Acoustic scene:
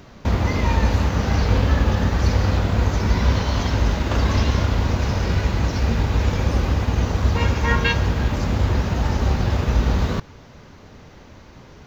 residential area